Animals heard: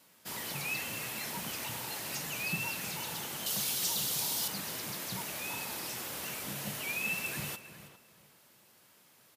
Blue-naped Mousebird